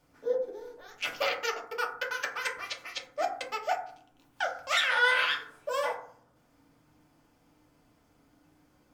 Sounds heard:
laughter, human voice